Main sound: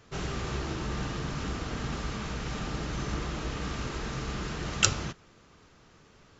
valve